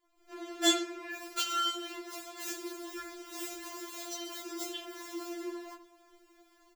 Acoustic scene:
restaurant